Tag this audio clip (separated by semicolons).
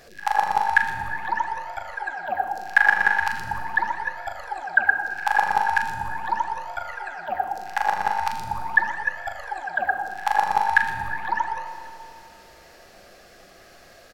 machine; electronic; robot; scan; scifi; sci-fi; malfunction; alien; trill